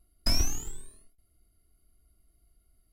STAB 012 mastered 16 bit
An electronic percussive stab. Another industrial sound which makes me
thing about a spring, this time with a pitch bend on it. Created with
Metaphysical Function from Native Instruments. Further edited using Cubase SX and mastered using Wavelab.